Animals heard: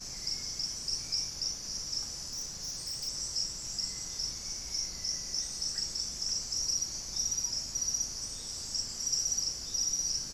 Black-faced Antthrush, Hauxwell's Thrush